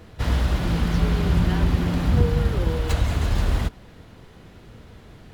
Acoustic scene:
street